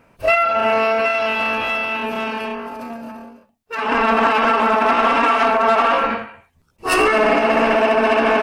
grazer call
A trumpeting roar-like sound I made by dragging a heavy metal chair across a cement floor. Edited in Audacity.